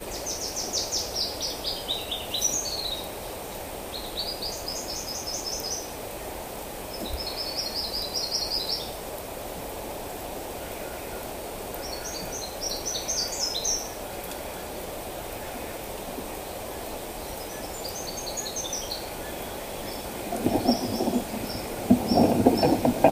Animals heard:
Brown Woodland-Warbler, Cinnamon-chested Bee-eater